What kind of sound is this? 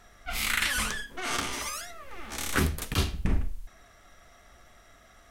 creak cabinet door
The creak of the cabinet door.
door, wood, wooden, squeaky, creak, opening, open, close, cacophonous, squeak